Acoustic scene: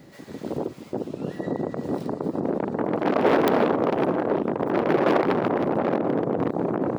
residential area